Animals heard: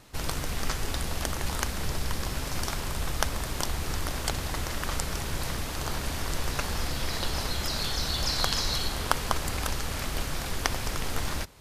Ovenbird